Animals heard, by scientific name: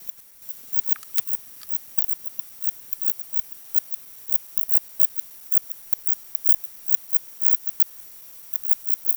Metrioptera saussuriana